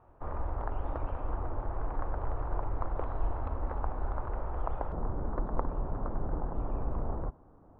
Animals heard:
Red-eyed Vireo